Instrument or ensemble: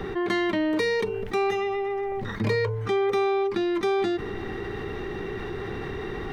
acoustic guitar